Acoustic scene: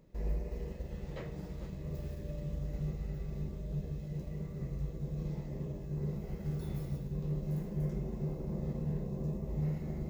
elevator